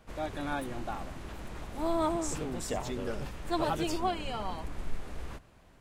130809-Fishing in the night at HuaLian
use my H6 recorder. XY Stereo. In Taiwan's some nature way.
asia, travel, beach